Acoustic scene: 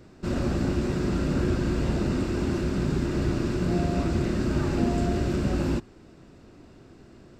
subway